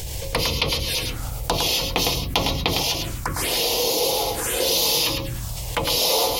Chalk writing blackboard CsG
blackboard, writing